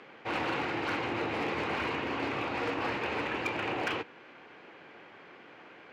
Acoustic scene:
bus